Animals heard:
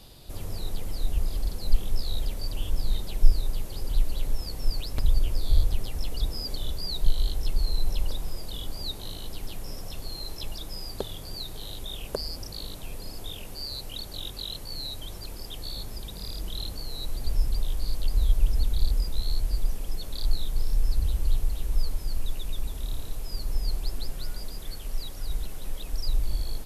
Eurasian Skylark